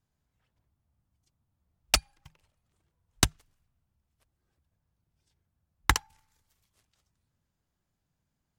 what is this
Hitting a broken metal Kitchenaid pasta maker with a sledge-axe.
junkwham, hitpastamaker, thud, impact, metal